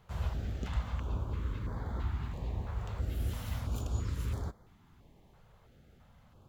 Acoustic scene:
park